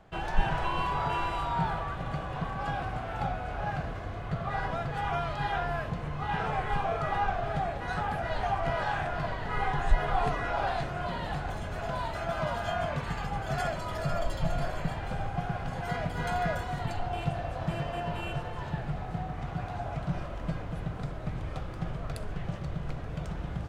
Celebration after Pittsburgh Penguins hockey game.